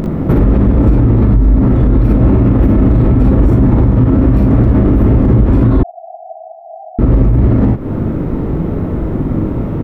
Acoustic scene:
car